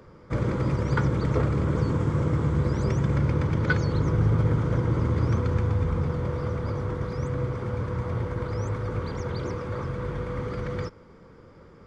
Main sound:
ship or boat